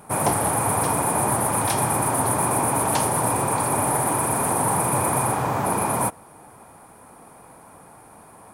Cricket at the road
Recording of the Prague ambiance in the evening.
Recorded at night in august, on the Prague periphery. Crickets, cars, trams, sirens.
Recroded with Sony stereo mic on HI-MD.
praha, night, evening, city, amb, prague, cricket